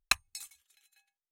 Common tumbler-style drinking glass being broken with a ball peen hammer. Close miked with Rode NT-5s in X-Y configuration.
shatter, hammer